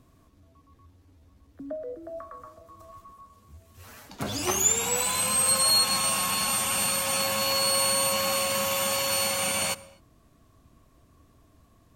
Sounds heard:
phone ringing, vacuum cleaner